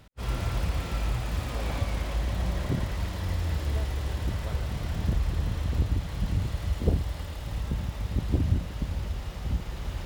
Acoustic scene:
street